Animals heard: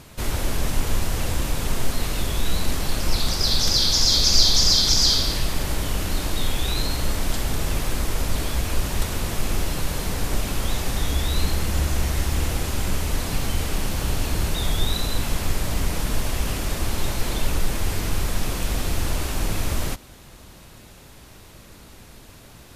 Eastern Wood pewee, Ovenbird